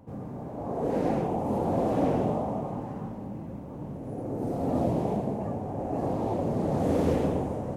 On the highway north from Bologna, Italy I recorded cars rushing by, recorder laid down on the ground only 1 meter away from where the cars passed by. Recorded with an Olympus LS-10.
car, cars, field-recording, highway, noise, outdoor, street